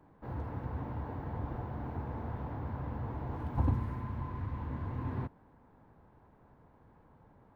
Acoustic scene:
car